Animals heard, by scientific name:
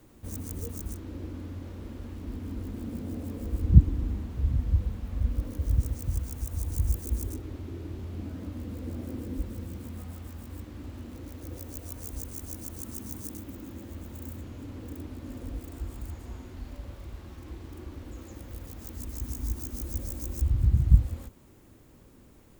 Pseudochorthippus parallelus